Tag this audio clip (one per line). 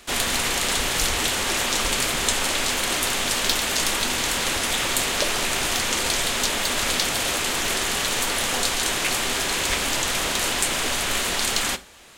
Nature
Loop
Rain